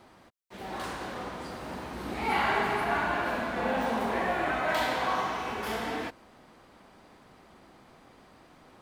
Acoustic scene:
subway station